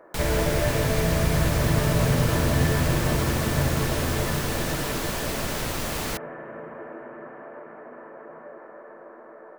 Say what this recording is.
Decay - Depressive melodic ambiant
Piano Cellos and guitar.
ambiant, atmospheric, background, cello, cinematic, dramatic, film, guitar, movie, orchestral, piano, reverb